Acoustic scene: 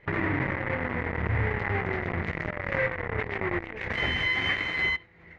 bus